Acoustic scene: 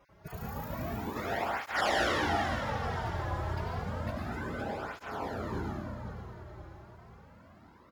residential area